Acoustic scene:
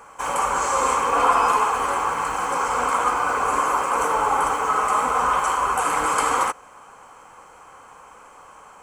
subway station